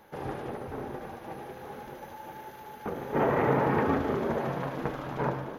This is a sound I created by using three different things. I recorded my bathroom fan and altered the pitch, added a few cents and overlayed them at 50%, and added a band-pass filter. I also recorded batteries rolling across the bottom of a drawer, lowered the pitch a bit, and added a high pass filter. And then lastly I added some wind that I created by blowing into my hands. That I did not adjust at all. It sounds JUST like a thunderstorm.
thunder, weather